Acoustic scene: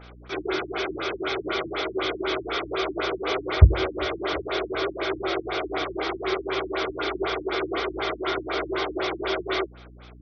subway